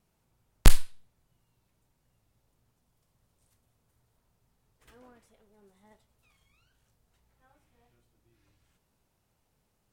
This is the gun in the same environment recorded with a Samson USB microphone direct to cool edit on the laptop from the shooters perspective. Pumping , loading, shooting blank shot, shooting armed shot, cocking trigger, rattling bb's, putting safety on and off. Not in that particular order though. Lots of percussive opportunities.